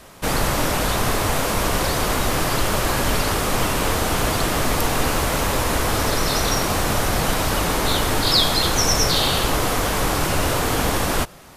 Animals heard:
Dusky Flycatcher, Fox Sparrow, MacGillivray's Warbler